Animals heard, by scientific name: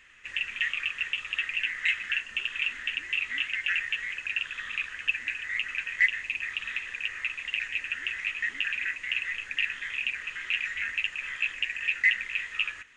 Boana bischoffi, Leptodactylus latrans, Scinax perereca, Sphaenorhynchus surdus